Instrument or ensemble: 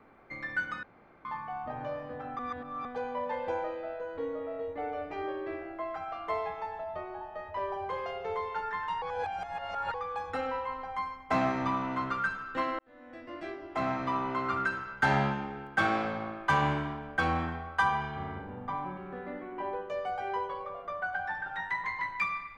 solo piano